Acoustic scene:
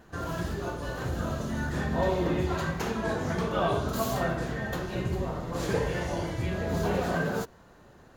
crowded indoor